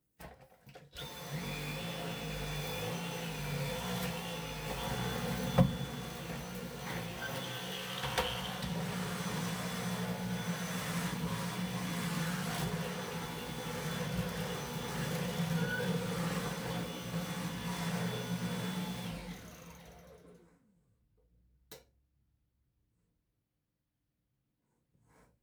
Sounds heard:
light switch, vacuum cleaner